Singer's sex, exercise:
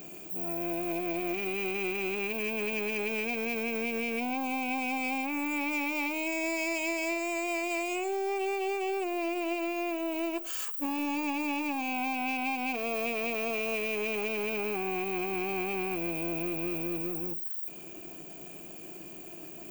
male, scales